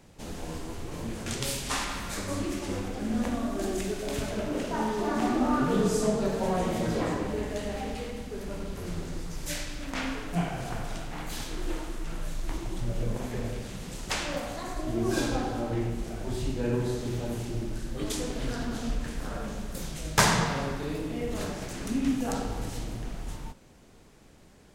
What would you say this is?
At the poll office for the french presidential elections